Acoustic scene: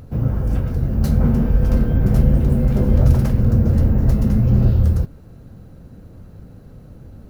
bus